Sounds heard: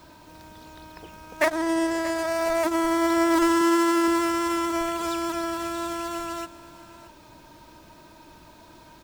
insect, wild animals, animal